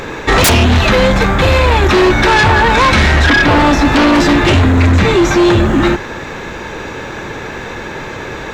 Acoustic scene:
car